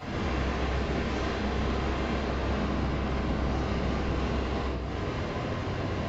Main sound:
fan